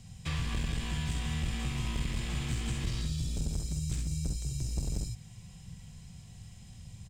Loop created with Voyetra Record Producer with sounds from my KC Drums and guitar sample packs. Tempo is 170 BPM.